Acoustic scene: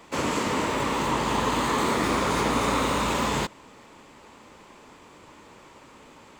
street